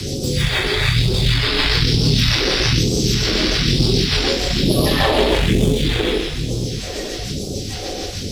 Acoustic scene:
elevator